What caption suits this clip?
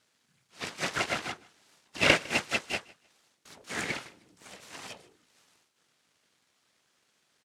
awesome evil laugh
evil, nakina, awesome, laugh, demon